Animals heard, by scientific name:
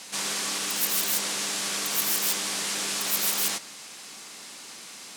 Ephippigerida areolaria